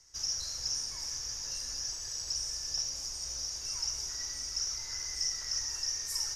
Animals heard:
Barred Forest-Falcon, Black-faced Antthrush, Buff-throated Woodcreeper, Gray Antbird, Thrush-like Wren